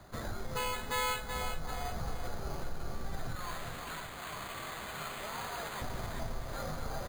A walk in the Sunday Market with lots of people around selling all sort of stuff. Lots of People calling to sell with little traffic, parrots, coffee sellers and music changing in the background
Recorder with premium Shoeps Stereo Mic Setup into a 788 Sound Devices mixer.